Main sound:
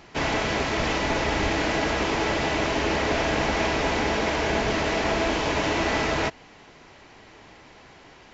fan